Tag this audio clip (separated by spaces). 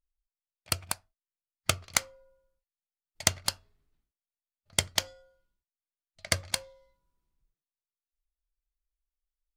light switches string pull click switch toggle roof